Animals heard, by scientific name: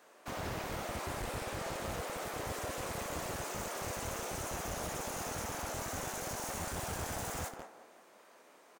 Chorthippus biguttulus